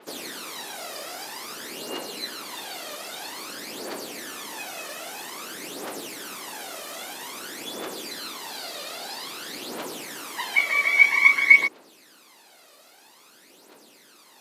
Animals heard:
Common Yellowthroat, Hermit Thrush, Pileated Woodpecker, Winter Wren